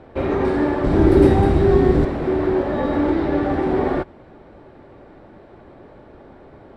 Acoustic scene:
subway station